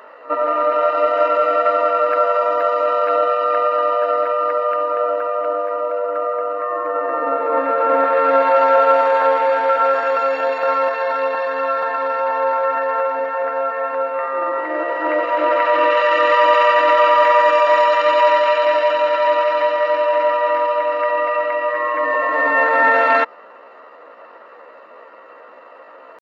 atmo pad
Three pads combined.
Reason 9.
ambient, atmo, atmosphere, atmospheric, electronic, hypnotic, pad, secret